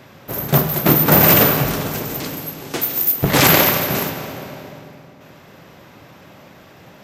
Marleys Approach
Marley approaches dragging his chains and cashboxes.
Recorded for the Stormy Weather Players' production of Dickens' "A Christmas Carol".
rattle, shake, chains